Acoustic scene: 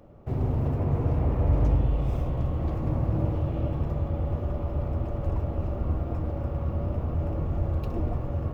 bus